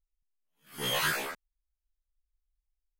Tech Glitch 10 Serious Glitch
glitch, effect, generated, lo-fi, fx, electric, noise, abstract, sfx, low